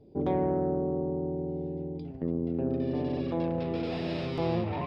recorded with a jackson dinky, line 6 pod ux1, and audacity